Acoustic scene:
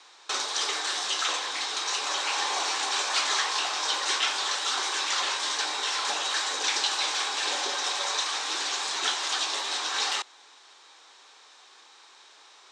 restroom